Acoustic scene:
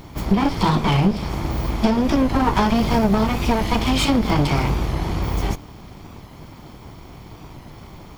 bus